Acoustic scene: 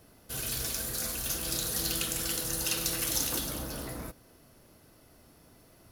restroom